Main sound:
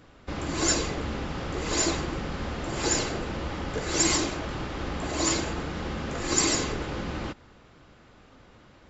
slide rail